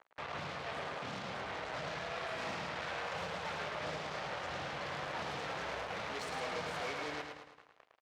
STE-015 minden market square b.o.m.b and bolle
stereo field recording at minden market square during the "250 years battle of minden" festival. a marching band passes over, voices of people in cafe set up the ambiance. two voices commenting the scenery. slightly disgusted, they propose chanting a rude berlin folk song. event recorded with zoom h2. no postproduction.